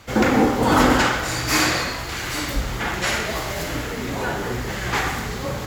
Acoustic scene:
restaurant